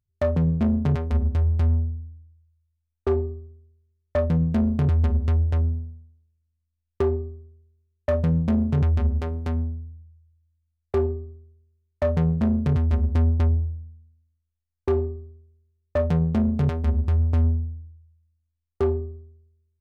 Some recordings using my modular synth (with Mungo W0 in the core)